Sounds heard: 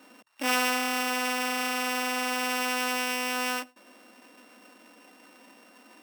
trumpet, brass instrument, musical instrument, music